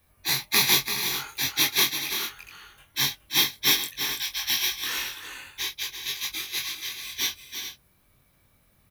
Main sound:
sniff